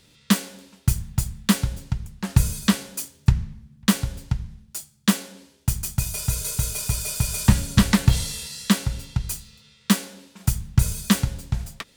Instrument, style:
drum kit, funk